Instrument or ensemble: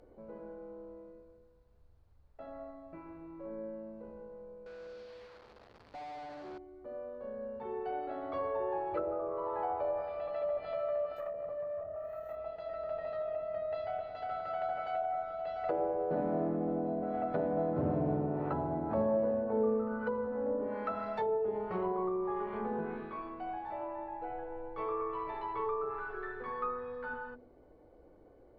solo piano